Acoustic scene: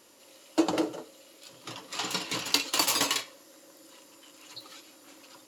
kitchen